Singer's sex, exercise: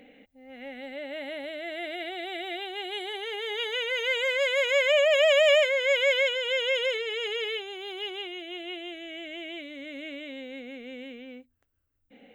female, scales